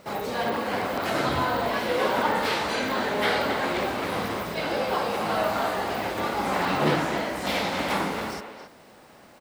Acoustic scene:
cafe